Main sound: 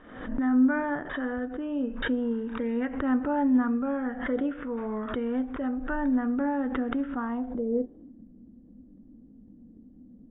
mosquito